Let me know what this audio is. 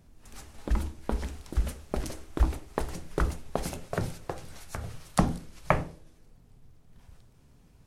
sfx flipflops auf parkett 01
Walking with flipflops on wooden floor
running, walking, steps